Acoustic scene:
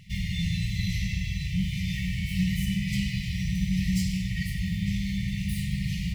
cafe